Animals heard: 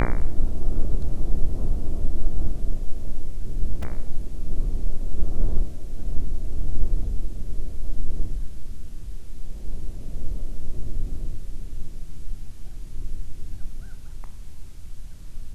Hawaiian Petrel